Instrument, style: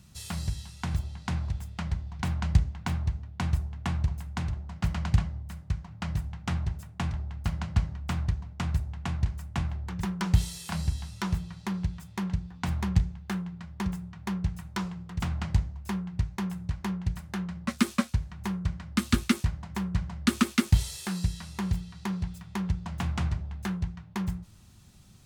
drum kit, jazz